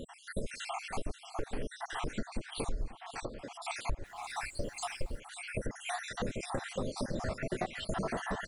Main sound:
ship or boat